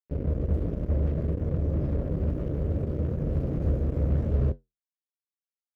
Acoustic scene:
bus